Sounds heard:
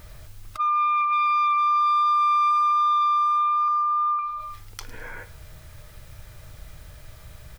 wind instrument and woodwind instrument, musical instrument, music